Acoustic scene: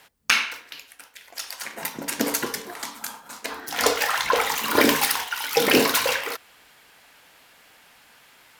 restroom